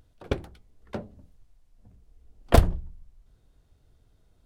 Cardoor, open-close
A car door that opens and closes.